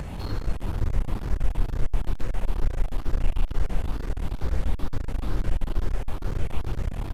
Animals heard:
Eastern Wood pewee, Ovenbird